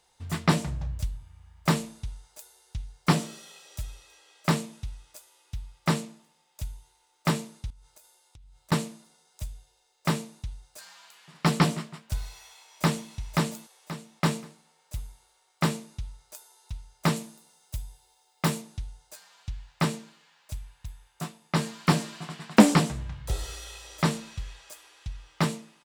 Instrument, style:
drum kit, rock